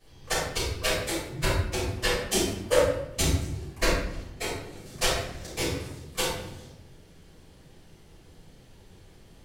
Walking on small gravel stones
foley, Gravel, slow, small